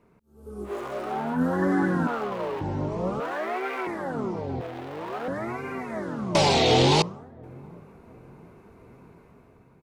Alien Siren
This is a light wave pad on FL Studio 9 (demo) that I warped and tinkered with until I got it to sound like this.